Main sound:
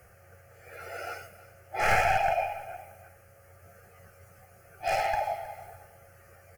sigh